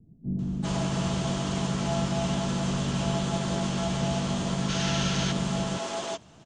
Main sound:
pump